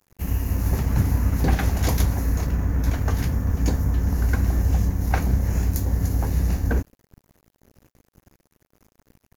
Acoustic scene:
bus